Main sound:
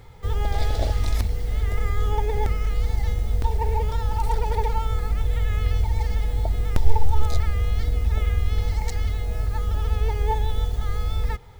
mosquito